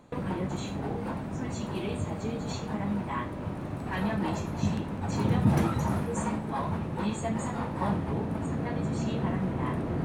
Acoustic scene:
bus